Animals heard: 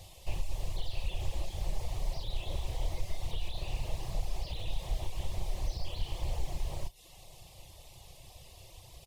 Blackburnian Warbler, Hermit Thrush, Red-eyed Vireo